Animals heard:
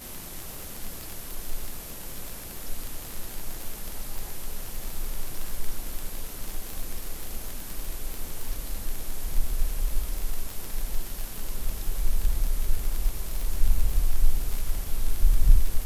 unidentified bird